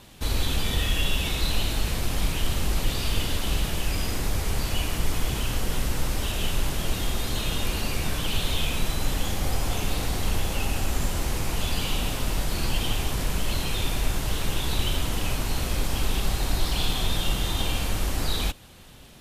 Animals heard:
Eastern Wood pewee, Red-eyed Vireo, Veery, Wood Thrush